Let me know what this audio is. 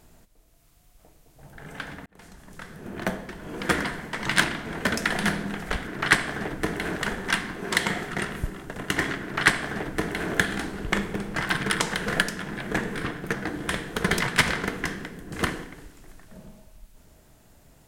rolling office chair. suitable for looping.